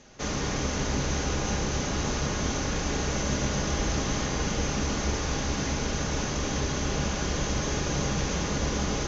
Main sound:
fan